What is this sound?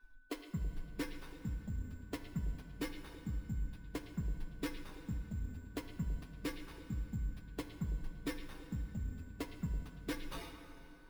132-grave-rave-oldschool-breakbeat
breakbreat, oldschool, rave